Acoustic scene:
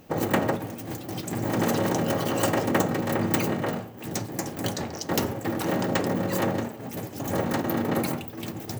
restroom